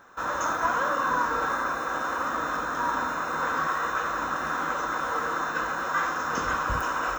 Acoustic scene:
park